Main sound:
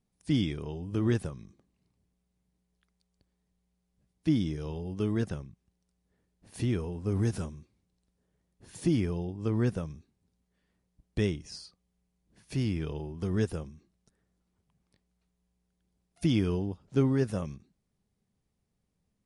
speech